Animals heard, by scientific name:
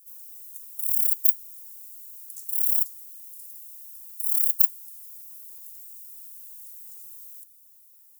Rhacocleis germanica